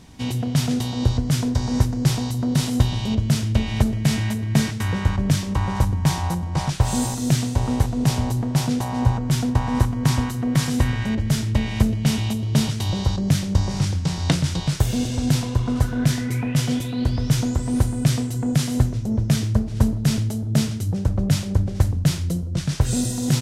Constellation - Upbeat Spacey Song
A spacey upbeat song with a nice beat. Might be suitable for some sort of action filled part of a video or story. Maybe for a cinematic scene, or a part of a game like an intro or menu. Many possibilities. Enjoy!
beat, drums, fast-paced, rythm, space, spacey, techno, upbeat